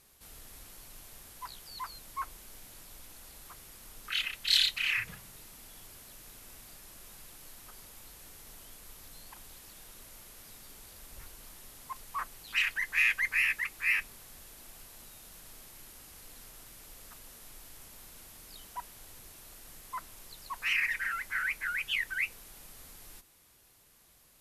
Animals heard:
Chinese Hwamei, Eurasian Skylark